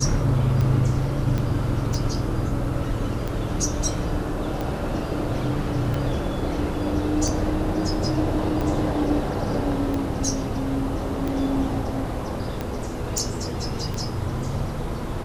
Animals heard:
Rufous-capped Warbler